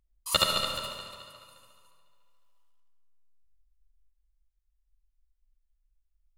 Metal Drops 2
Tweaked percussion and cymbal sounds combined with synths and effects.
Abstract, Dripping, Drops, Metal, Metallic, Percussion, Sound-Effect